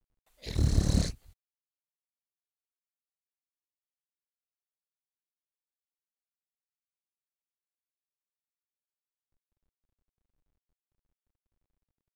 Throat Noise
I recorded a noise I can create with my throat.
awful, dinosaur, dynamic, growl, mic, noise, throaty, wierd, zombie